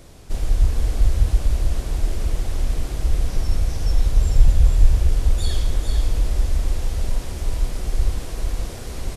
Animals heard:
Northern Flicker, Song Sparrow